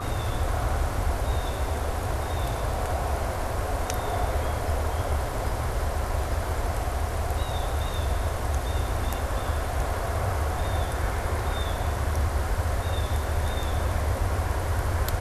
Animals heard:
Blue Jay